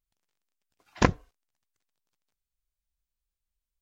Sound effect of a book closing